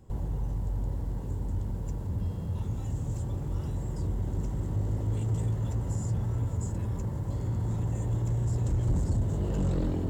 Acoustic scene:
car